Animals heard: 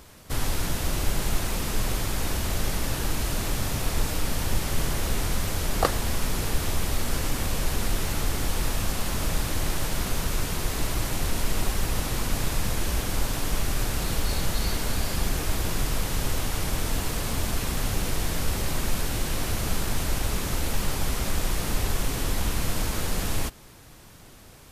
Black-throated Blue Warbler